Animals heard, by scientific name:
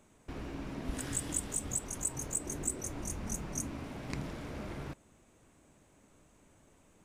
Pholidoptera aptera